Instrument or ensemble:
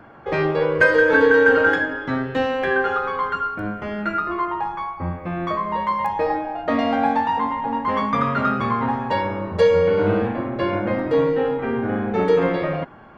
solo piano